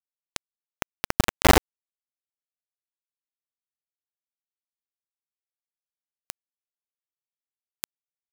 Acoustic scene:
elevator